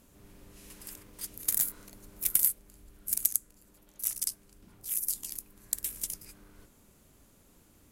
mysound Regenboog Aiman
Sounds from objects that are beloved to the participant pupils at the Regenboog school, Sint-Jans-Molenbeek in Brussels, Belgium. The source of the sounds has to be guessed.
Jans, Brussels, Regenboog, Sint, Molenbeek, mySound, Belgium